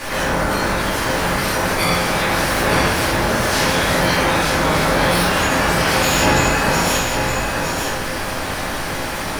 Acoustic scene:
restaurant